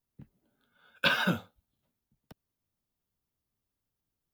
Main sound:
cough